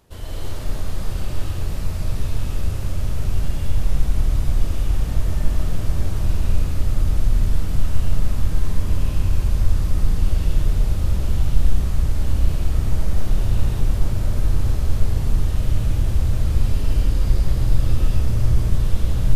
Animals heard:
Dark-eyed Junco, Ovenbird, Red-eyed Vireo